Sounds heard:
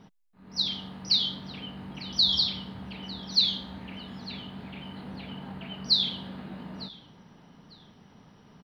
bird, wild animals, animal